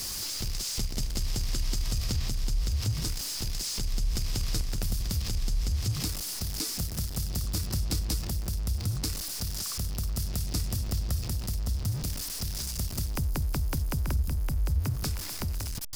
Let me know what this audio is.
Cloudlab-200t-V1.2 for Reaktor-6 is a software emulation of the Buchla-200-and-200e-modular-system.
2, 6, Emulation, Instruments, V1